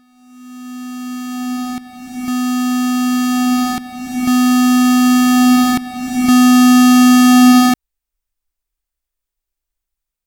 burg guillaume 2012 13 son2
Alarm Clock sound
Cheminement :
Son carré (Fréquence 250 Hz, Amplitude 0.8) + fondre en ouverture + changer le tempo + amplification (-5 dB)
Typologie :
Itération tonique
Morphologie :
Masse : son seul tonique mais répété
Timbre : bruyant, froid, impersonnel, stricte
Grain : lisse
Dynamique : L’attaque est violente mais graduelle grâce au fondu en ouverture
Profile mélodique : variation Scalaire
Alarm, clock, gradual